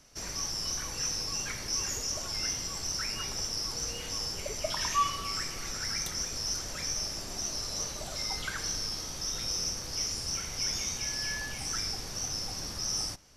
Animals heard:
Amazonian Trogon, Black-throated Antbird, Bluish-fronted Jacamar, Plumbeous Pigeon, Russet-backed Oropendola, Undulated Tinamou, White-winged Becard, unidentified bird